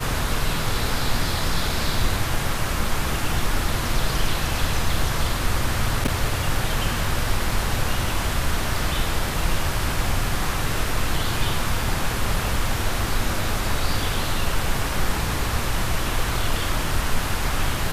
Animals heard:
Ovenbird, Red-eyed Vireo